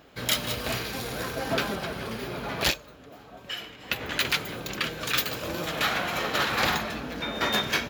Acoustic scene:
restaurant